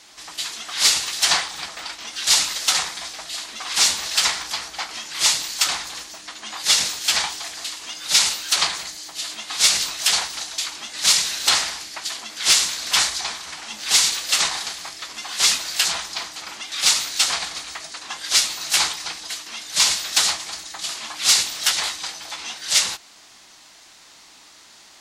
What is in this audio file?
Working a Loom
This is the sound of a young woman working on a loom at the back of a small textiles shop in Bath, England. Struck by the sound pouring out of the open door on a sunny day as I walked by, I decided to ask if she'd mind if I recorded her at work.
LOOM, MACHINERY, TEXTILES, WEAVING